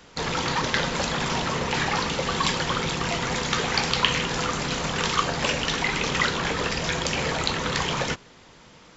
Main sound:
pump